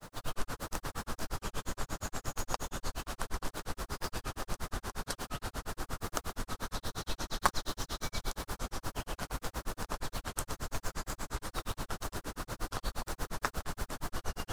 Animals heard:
Blackburnian Warbler, Hermit Thrush, Northern Parula, Ovenbird, Red-eyed Vireo